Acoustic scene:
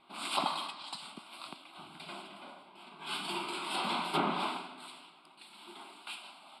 kitchen